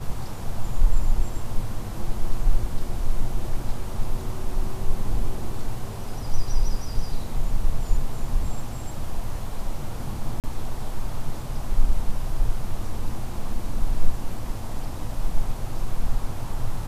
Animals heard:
Golden-crowned Kinglet, Yellow-rumped Warbler